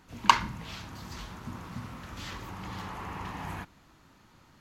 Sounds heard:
window open close